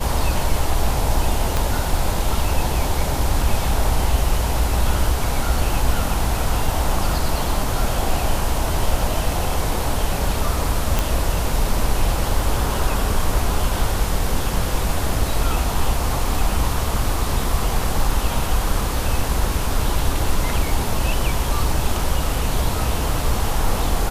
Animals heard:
American Goldfinch, American Robin, Red-eyed Vireo